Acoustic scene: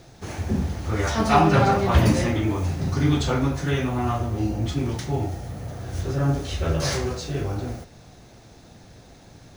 elevator